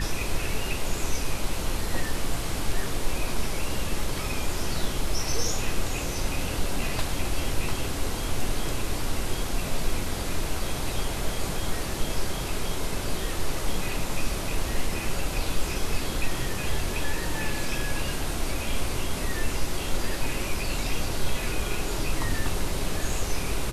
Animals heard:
Andean Motmot